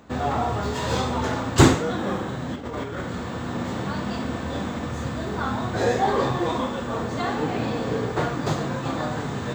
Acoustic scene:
cafe